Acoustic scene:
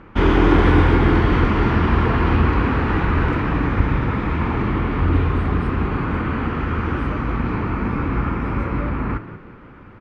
street